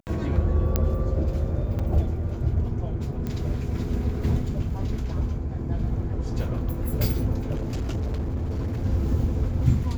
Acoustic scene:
bus